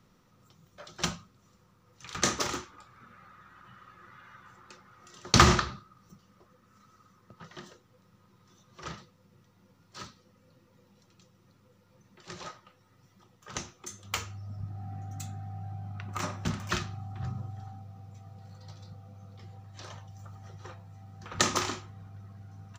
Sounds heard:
window open close